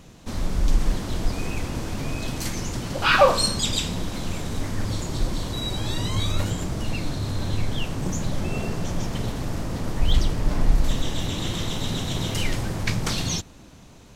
Red-capped Mangabeys calling with grackles and catbirds in the background. Recorded with a Zoom H2.
catbird, field-recording, grackle, mangabey, monkey, primates, zoo